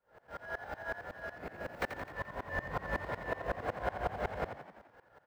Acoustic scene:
car